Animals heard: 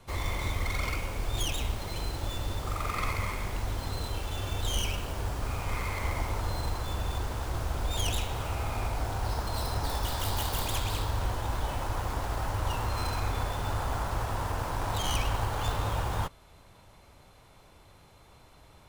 Black-capped Chickadee, Northern Waterthrush, Yellow-throated Vireo